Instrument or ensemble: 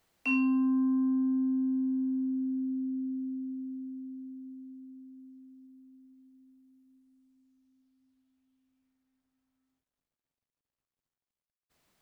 vibraphone